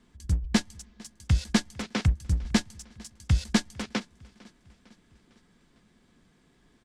duppyHipFunk04 120bpm
Hip-hop funk style beat with reverberating snare
120bpm, beat, break, breakbeat, drum, funk, hip, hop, loop